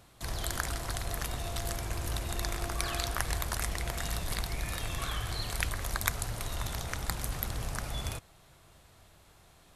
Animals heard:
Blue Jay, Blue-headed Vireo, Red-bellied Woodpecker, Wood Thrush